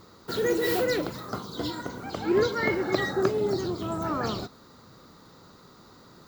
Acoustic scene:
residential area